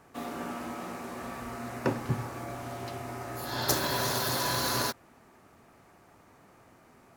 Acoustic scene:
kitchen